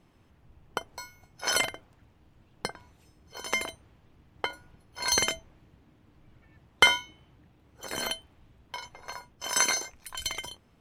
crowbar drop on ground and pickup various
drop, crowbar